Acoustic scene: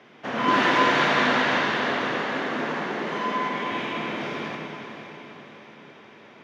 subway station